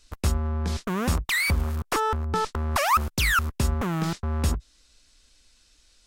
A squeaky drum loop sequenced by two very bad mice.